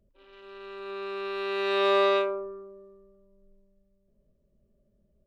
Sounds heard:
bowed string instrument, musical instrument, music